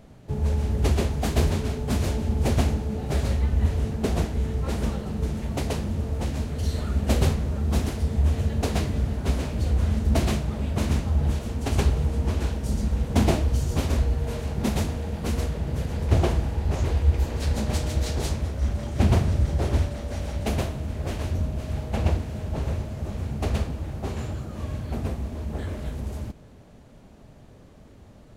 Suburb Train Gödöllő
Suburb Train from Gödöllő, Inside, stereo